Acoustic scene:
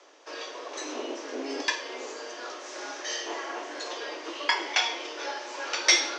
crowded indoor